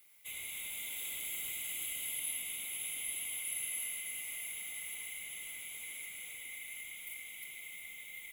City Street Traffic 01
Evening traffic on a four lane road (University Ave.) in Berkeley, California recorded from the sidewalk. Speed limit is 30 MPH.
Rode M3 > Marantz PMD661.
cars, traffic, city, urban, street, ambience